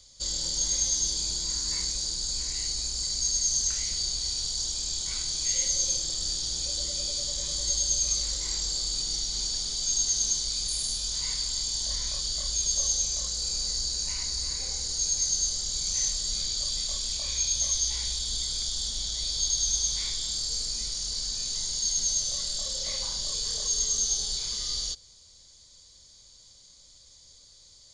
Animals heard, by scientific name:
Boana lundii